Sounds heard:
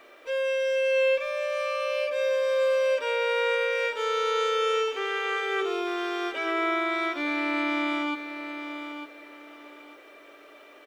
bowed string instrument, musical instrument, music